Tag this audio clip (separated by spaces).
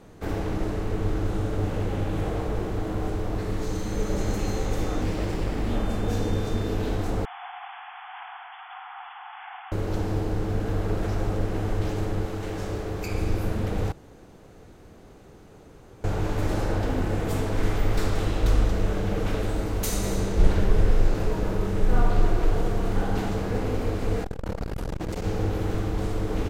ambience atmosphere background buzz crowd field-recording hallway Moscow people Russia Russian stairs talking theatre ventilation voices